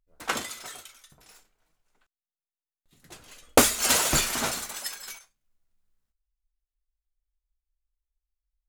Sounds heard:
shatter, glass